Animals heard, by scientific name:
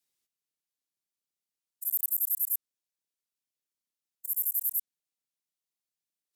Sorapagus catalaunicus